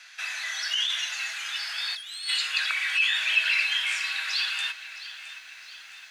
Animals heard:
Hawaii Creeper, Iiwi, Red-billed Leiothrix